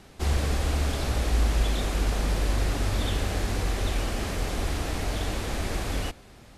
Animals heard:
Red-eyed Vireo